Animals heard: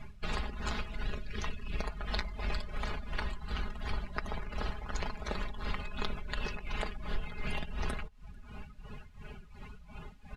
American Robin